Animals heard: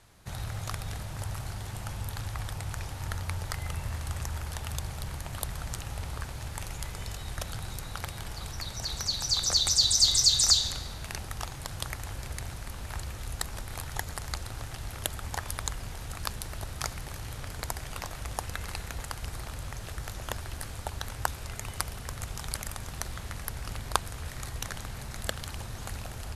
Black-capped Chickadee, Ovenbird